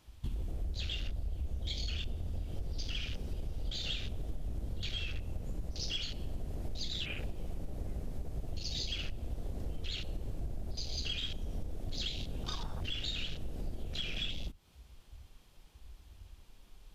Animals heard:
Ovenbird, Red-eyed Vireo, Yellow-bellied Sapsucker